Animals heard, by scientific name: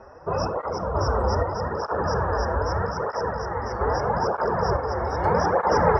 Eumodicogryllus bordigalensis